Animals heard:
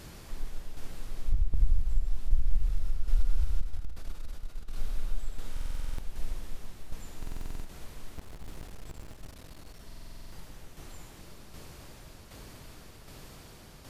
Brown Creeper, Winter Wren